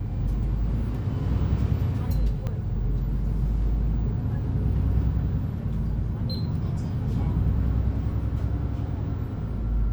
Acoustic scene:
bus